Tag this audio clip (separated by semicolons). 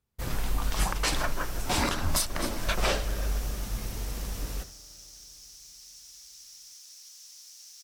dragnoise; suck